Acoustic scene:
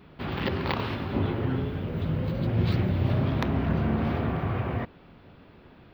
bus